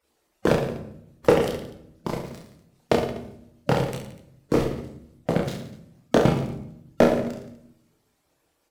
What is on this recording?
ceramic 14a lightshoes walk
Walking on ceramic tiles: light shoes. Recorded with a ZOOM H2 in a bathroom of a house, normalized with Audacity.
footstep, footsteps, steps